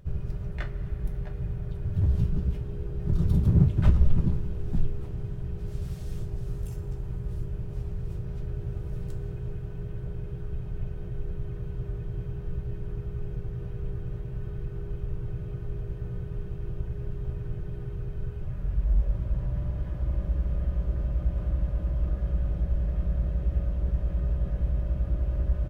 Turning on the motor and roaring in neutral gear, car stopped.
motor, car, idle, acceleration, neutral, accelerating